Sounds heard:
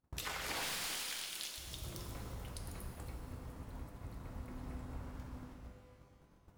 water, splash and splatter, liquid